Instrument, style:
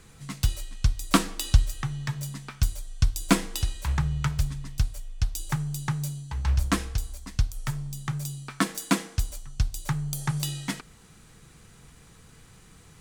drum kit, afrocuban